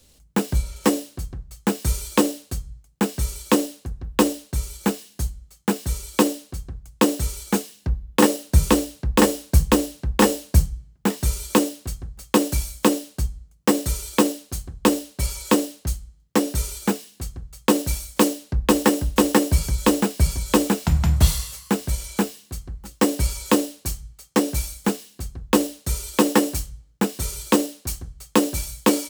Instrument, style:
drum kit, afrobeat